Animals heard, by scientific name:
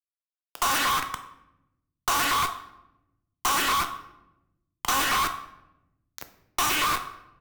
Isophya modestior